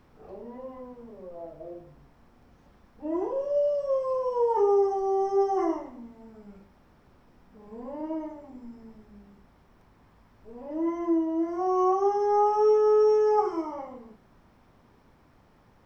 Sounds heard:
dog, domestic animals and pets, animal